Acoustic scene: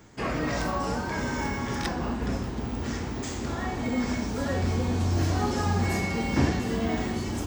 cafe